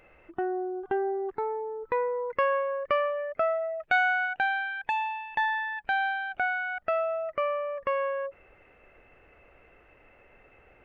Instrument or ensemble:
electric guitar